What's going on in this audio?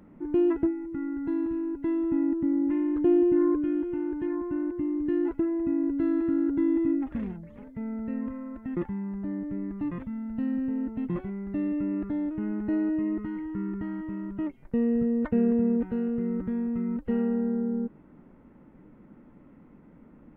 Some melodies being played on acoustic guitar, and recorded by non professional microphone in room
Please check up my commercial portfolio.
Your visits and listens will cheer me up!
Thank you.